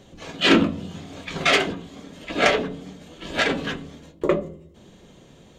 scraping plastic cup on metal04
Contact mic on a large metal storage box. Rubbing a plastic cup upside down on the surface.
metal, metallic, grinding, scrape, friction, contact-mic, sawing, scratching, piezo, scratch, filing, grind, rubbed, scraping, rubbing, rub, rough